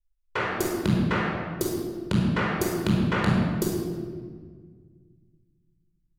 LD 1 - Electro Industrial
Good day.
Minimal Electro/Breaks/Techno loop. Without compression and FX.
Support project using
breaks, dnb, drums, electro, hip-hop, house, jazz, loops, techno